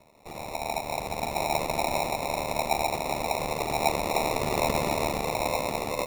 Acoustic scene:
street